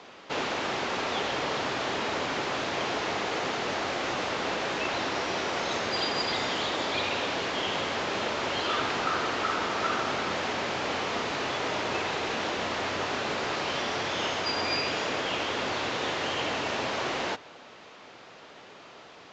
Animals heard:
American Crow, Black-throated Green Warbler, Blackpoll Warbler, Scarlet Tanager